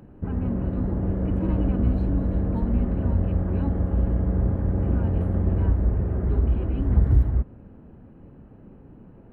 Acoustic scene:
car